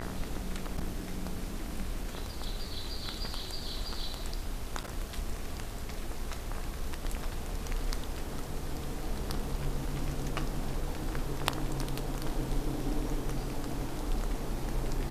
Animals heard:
Ovenbird